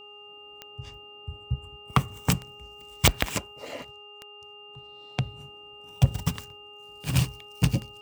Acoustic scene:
kitchen